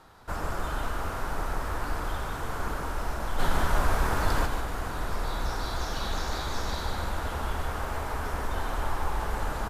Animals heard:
Ovenbird, Red-eyed Vireo